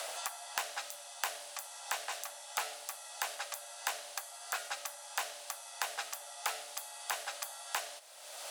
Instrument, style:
drum kit, rock